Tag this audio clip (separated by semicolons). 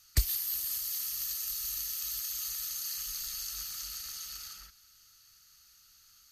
fidget; hand; spin; stress; turn